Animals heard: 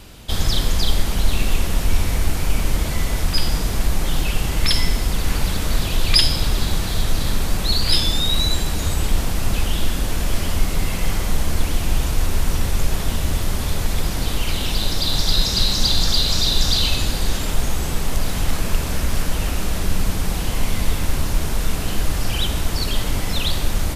American Robin, Blackburnian Warbler, Eastern Wood pewee, Hairy Woodpecker, Ovenbird, Red-eyed Vireo